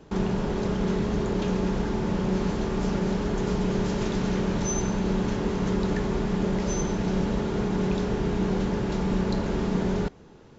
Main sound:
pump